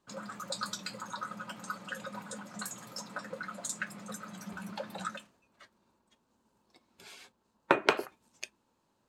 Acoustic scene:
kitchen